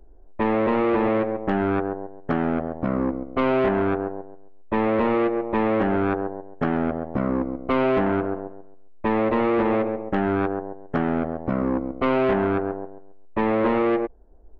fingerbass loop simple 111bpm
why does this remind me of gary numan?
bass, bass-loop, bassloop, distorted